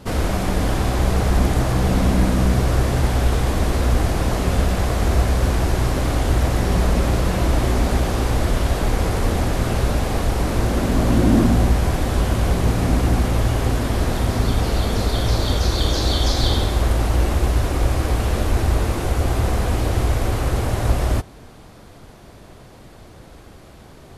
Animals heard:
Ovenbird